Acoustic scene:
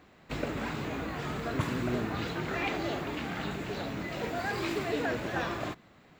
park